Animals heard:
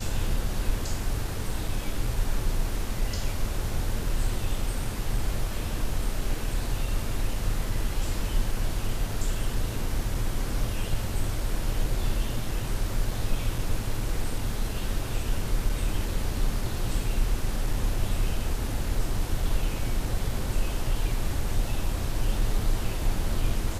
Ovenbird, Red-eyed Vireo